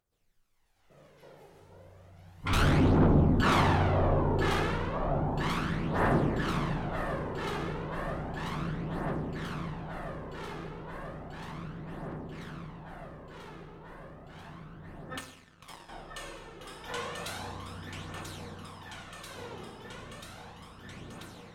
Heavy Gate Metal 03 (underground bunker of civil defense, Vsetin City, Club Vesmir)
Recorded on SONY PCM-D50 in underground bunker of civil defense. Vsetin City, Club Vesmir. Czech Republic
Aleff
basement, bunker, close, closing, door, doors, gate, heavy, metal, open, opening, squeaky